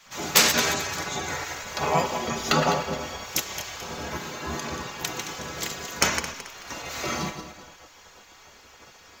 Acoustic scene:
restaurant